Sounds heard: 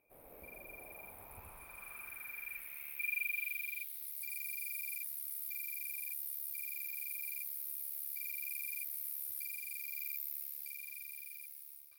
cricket, insect, wild animals, animal